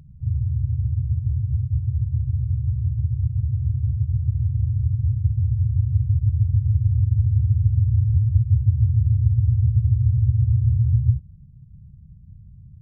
IMG 4343 1kl
the sample is created out of an image from a place in vienna
image, synthesized, Thalamus-Lab, processed